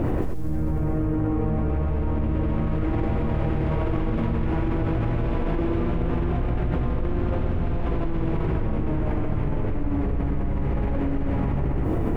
The dark side of the force just gets on going, grabs everything in it's path without the remorse to let go of what it got in it's grasp... Created with SampleTank XL and the Cinematic Collection.
panorama, disaster, dystophy, shock, horror, sceneario, madness, shiver, stinger